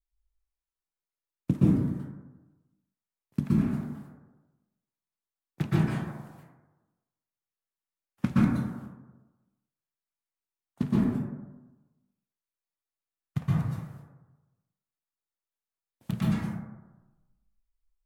Heavy Footsteps on Staircase Landing Wearing Brogues
Recording of me walking heavily on a staircase landing whilst wearing brogues.
Low frequency thumping against carpeted wooden floorboards.
Recorded with a Zoom H4N Pro field recorder.
Corrective Eq performed.
This could be used for the action the sound suggests, or for someone walking over other instances of carpeted wooden floors.
walking, footstep, brogues, wood, heavy, wooden, footsteps, staircase-landing, carpet, carpeted, dress-shoes, staircase